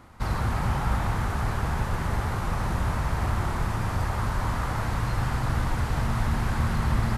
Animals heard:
Common Yellowthroat